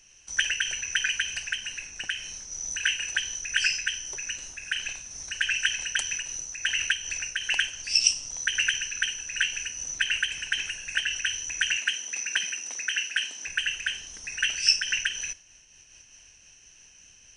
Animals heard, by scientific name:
Dendropsophus minutus, Leptodactylus podicipinus